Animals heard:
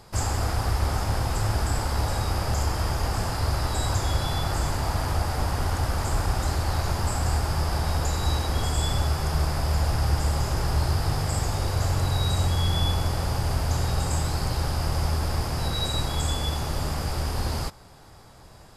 Black-capped Chickadee, unidentified bird